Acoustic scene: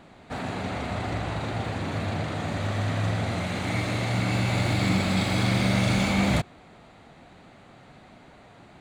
street